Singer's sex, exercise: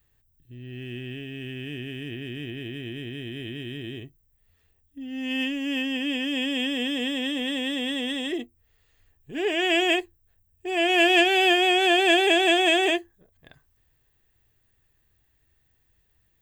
male, long tones